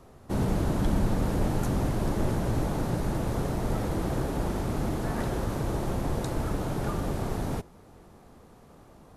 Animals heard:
Canada Goose